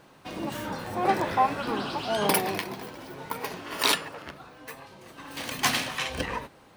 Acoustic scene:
restaurant